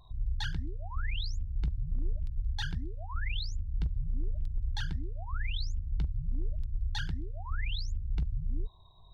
8bit110bpm-09
The 8 Bit Gamer collection is a fun chip tune like collection of comptuer generated sound organized into loops
atari, com, Bit, loop, 8, game